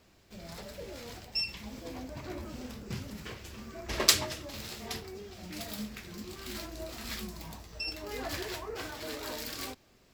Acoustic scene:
crowded indoor